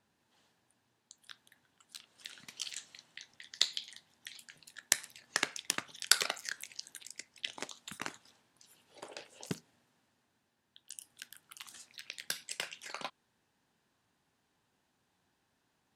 perro comiendo galletas.
Dog eating cookies
comiendo, dog, eat, perro